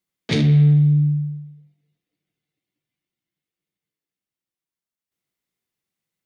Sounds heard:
guitar, plucked string instrument, musical instrument, music